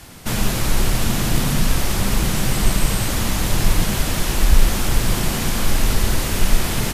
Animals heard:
Golden-crowned Kinglet, Western Tanager